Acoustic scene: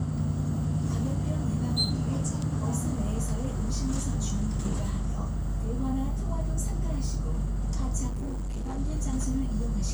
bus